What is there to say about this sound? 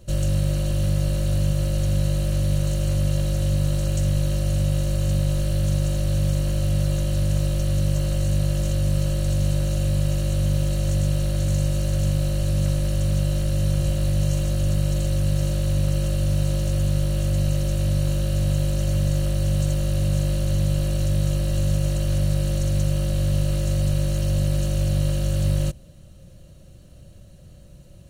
Stereo recording of my refrigerator inside my apartment.
kallio, listen-to-helsinki, torkkelinkuja, locativesoundws09